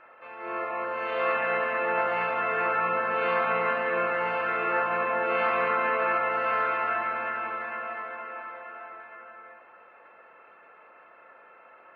Whisper Too Quiet
A luscious pad/atmosphere perfect for use in soundtrack/scoring, chillwave, liquid funk, dnb, house/progressive, breakbeats, trance, rnb, indie, synthpop, electro, ambient, IDM, downtempo etc.
130-bpm, ambience, dreamy, effects, evolving, expansive, liquid, long, luscious, melodic, morphing, pad, soundscape, wide